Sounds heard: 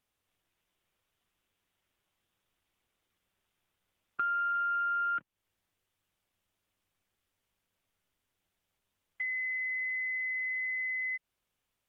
telephone, alarm